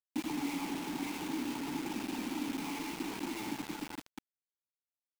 "glitch loop processed with plugins"